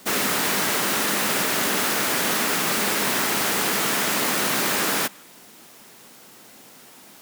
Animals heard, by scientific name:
Poecilimon pseudornatus